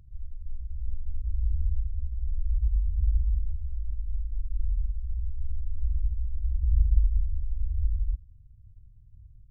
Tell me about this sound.
I filtered the flowing of the river and made it sound like a distant rumble like the storm is coming.